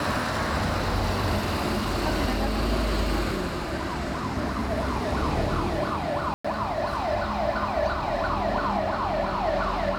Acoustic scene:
street